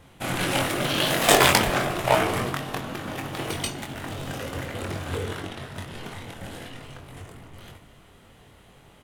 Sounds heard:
skateboard, vehicle